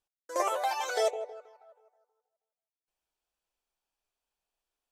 explosion beep kick game gamesound click levelUp adventure bleep sfx application startup clicks event